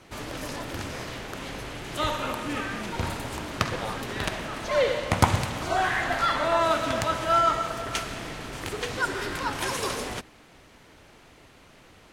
kids playing soccer in front of opera or courtyard +distant traffic Marseille, France2 MS
playing, kids